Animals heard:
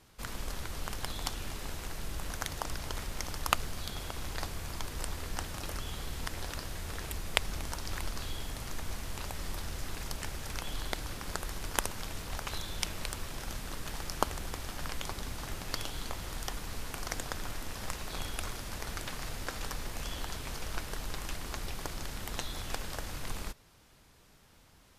Blue-headed Vireo